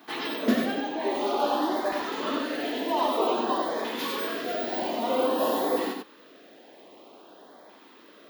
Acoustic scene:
cafe